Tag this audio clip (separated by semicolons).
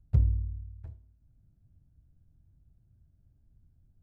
world; hit; frame-drum; drum; simple; deep; perc; low; oneshot; sample; percussion; drumhit; drum-sample; recording; raw